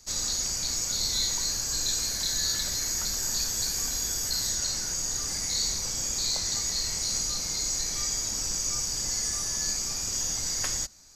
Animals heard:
Buff-throated Woodcreeper, Ferruginous Pygmy-Owl